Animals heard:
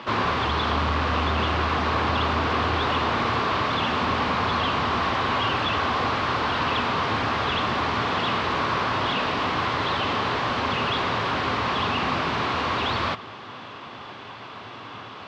Red-eyed Vireo